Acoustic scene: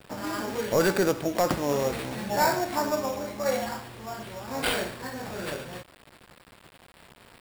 crowded indoor